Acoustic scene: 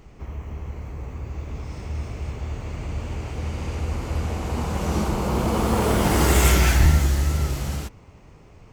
street